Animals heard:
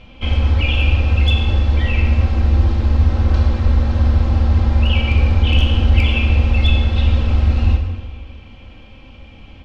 American Robin